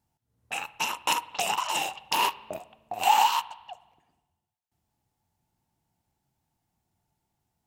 SZ Zombies 06
A real zombie moan. Recorded from a live zombie.
cough, groan, gurgle, moan, throat, vocal, voice, wheeze, zombie